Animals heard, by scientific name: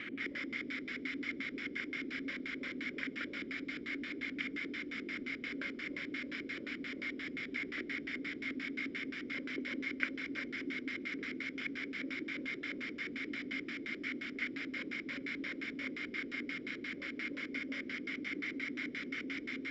Boana albopunctata, Boana lundii